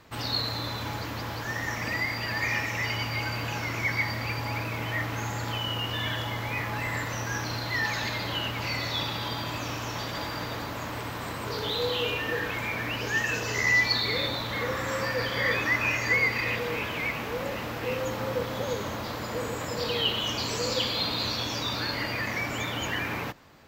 Spring in German Woods
Spring-Ambience in German Woods.